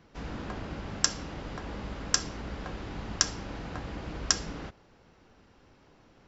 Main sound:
valve